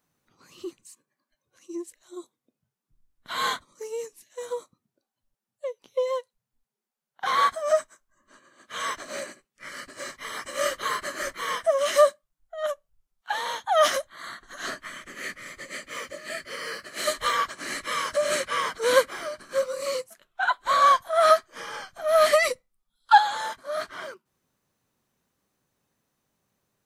horror: whispers and heavy breathing
request, vocal, english, whispering, scared, heaving, women, horror, voice, female, breathing, girl, fear, game, worried, movie